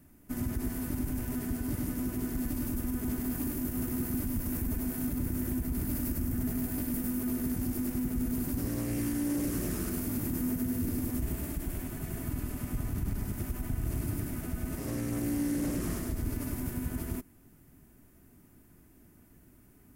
The sounds in this clip from Boise are hard to make a good record on. Our friend in Boise guess that this is about a spaceship that communicates with a beacon millions kilometers from our planet. The purpose may be navigation coordinates to find our little planet?
fantasy, sound, beacon, Space, communication, spaceship, aliens, design